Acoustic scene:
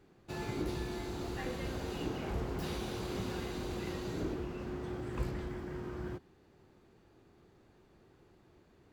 subway